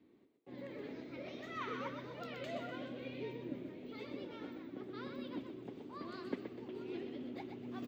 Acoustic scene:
residential area